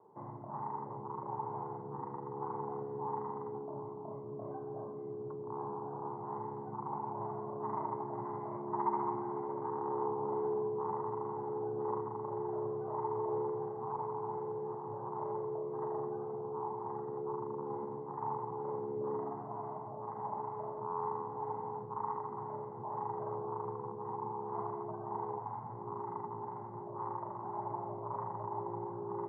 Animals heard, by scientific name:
Boana albopunctata, Boana lundii